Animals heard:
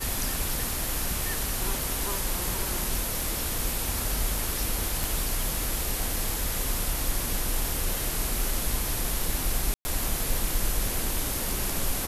Erckel's Francolin